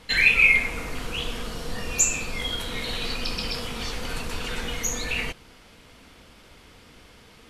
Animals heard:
Hawaii Amakihi, Red-billed Leiothrix